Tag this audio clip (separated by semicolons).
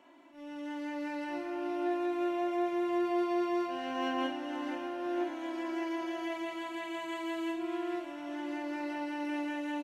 meditation; Cello; Heaven; spirit